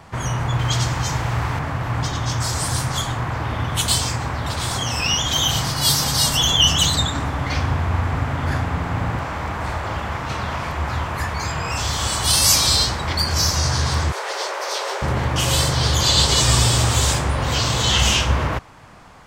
A group of Dusky Langur Monkeys chasing each other around their exhibit and squeaking. Recorded with a Zoom H2.
monkey, field-recording, playing, primates, zoo, squeak, langur